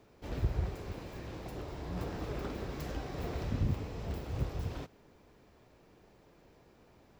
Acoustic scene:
subway station